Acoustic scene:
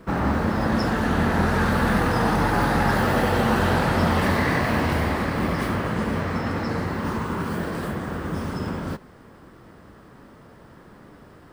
residential area